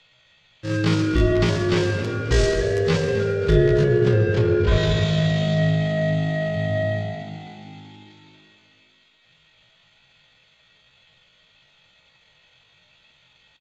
A short musical segment that could be used as a success sound or to denote the ending of the level of a child's game.